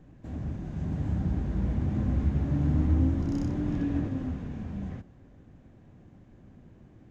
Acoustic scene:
bus